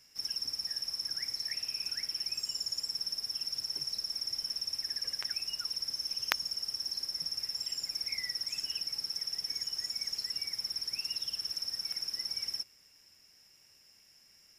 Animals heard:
Red-cheeked Cordonbleu, Slate-colored Boubou